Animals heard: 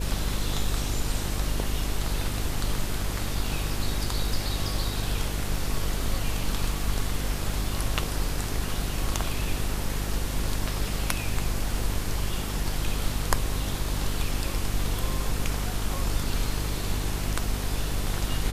Blackburnian Warbler, Ovenbird, Red-eyed Vireo